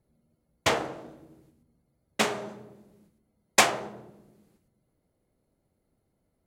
Hitting a metal vent with various objects in various places.
vent, impact, percussion, metal